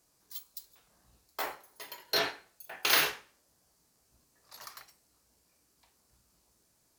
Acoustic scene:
kitchen